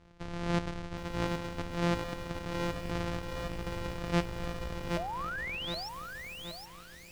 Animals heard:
Eurasian Skylark, Hawaii Amakihi